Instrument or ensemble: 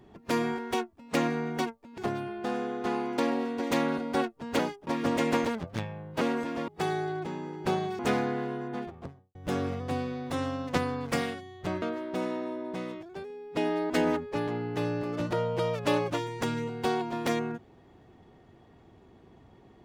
acoustic guitar